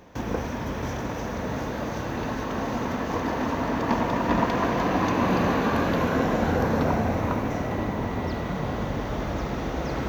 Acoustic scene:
street